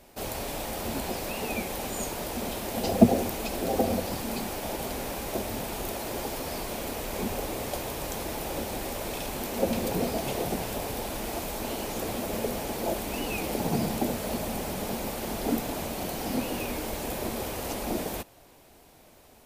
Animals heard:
Common Buzzard